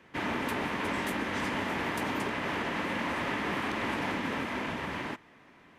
a train trip from évora to lisboa